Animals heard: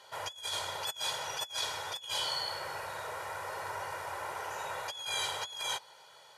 Blue Jay, Wood Thrush